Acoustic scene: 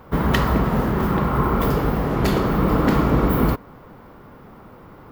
subway station